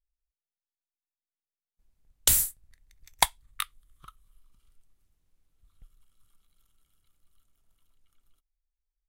Can Open
Opening can with hand
open, soda, can, drink